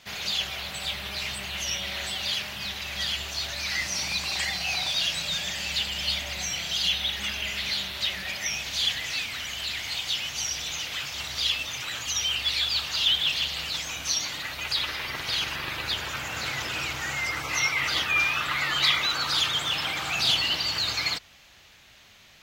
20080320.farm.ambiance.1
spring atmosphere at a farm near Carcabuey, Cordoba (S Spain). You hear lots of birds singing and motors (tractors) in background